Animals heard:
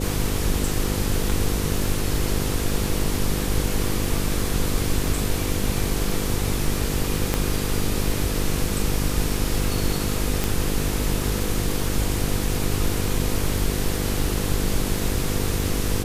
Black-throated Green Warbler